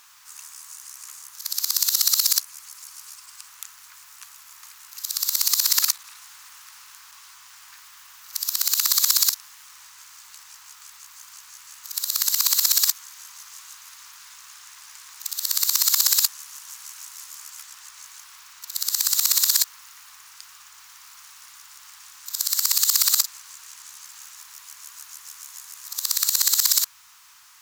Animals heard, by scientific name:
Chrysochraon dispar